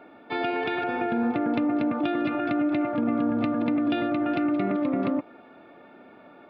Robot Heart
This is quick, melodic, electric guitar composition, whith using daley pedal effect.
130 bmt.